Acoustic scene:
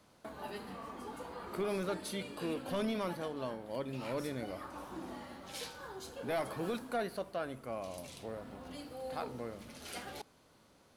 cafe